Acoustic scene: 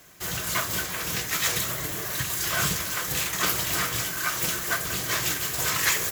kitchen